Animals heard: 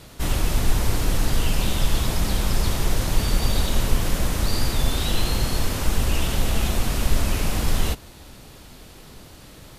Black-throated Green Warbler, Eastern Wood pewee, Ovenbird, Red-eyed Vireo